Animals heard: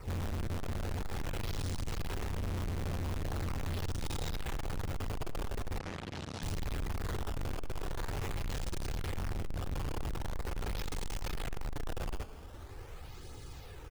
Black-throated Green Warbler, Eastern Wood pewee, Pine Warbler